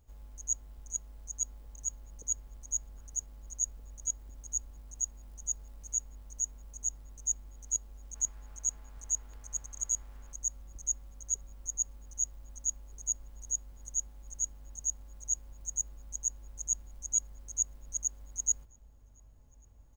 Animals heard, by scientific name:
Zvenella geniculata